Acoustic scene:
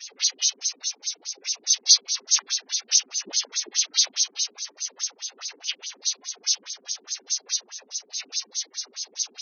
restroom